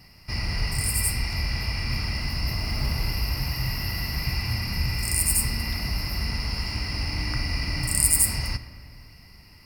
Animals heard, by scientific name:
Amblycorypha oblongifolia